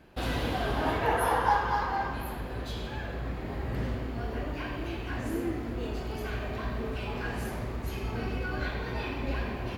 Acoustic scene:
subway station